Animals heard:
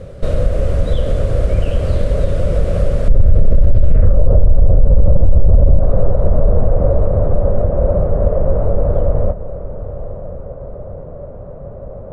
Ovenbird, Red-eyed Vireo, Scarlet Tanager